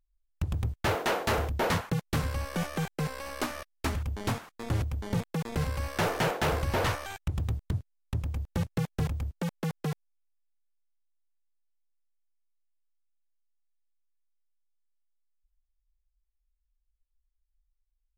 πŸ”₯ Loop action music for a indie game πŸ”₯
🌟 Podcast of free content 🌟
βœ… Join us on π —¬π —Όπ ˜‚π —§π ˜‚π —―π —²:
βœ… π —§π —²π —²π ˜€π —½π —Ώπ —Άπ —»π —΄ store:
βœ… π —™π —Ώπ —²π ˜€π —Όπ ˜‚π —»π —± page (foley for beginners):
❀️𝗦𝗨𝗣𝗣𝗒π —₯𝗧 𝗨𝗦 π —ͺπ —œπ —§π —› 𝗔 π —Ÿπ —œπ —žπ —˜ 𝗔𝗑𝗗 𝗦𝗛𝗔π —₯π —˜!
bits, 8-bit, action, loop, videogame, shoot, free, melody, game, 16-bit, synth, indie